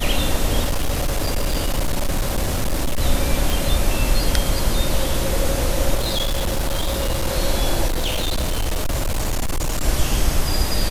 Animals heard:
Black-throated Green Warbler, Blackburnian Warbler, Blue-headed Vireo, Hermit Thrush